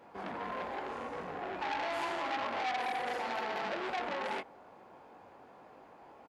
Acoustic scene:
crowded indoor